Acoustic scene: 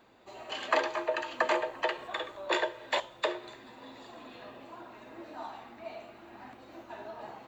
cafe